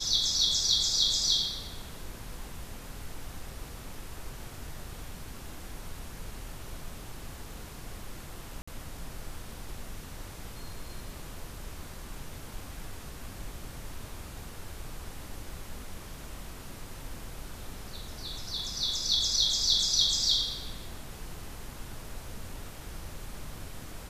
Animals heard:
Black-throated Green Warbler, Ovenbird